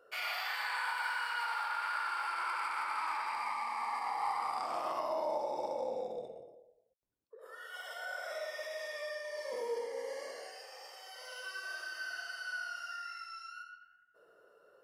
High Quality Monster Screech
beast, bellow, Creature, evil, Growl, horror, Monster, Roar, scream, screech, wendigo